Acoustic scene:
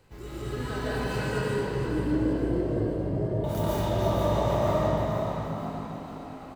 restaurant